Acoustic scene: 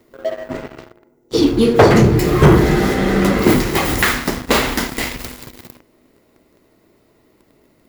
elevator